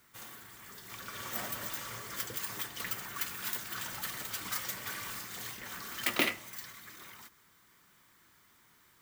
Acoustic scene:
kitchen